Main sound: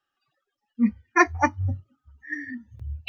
laughter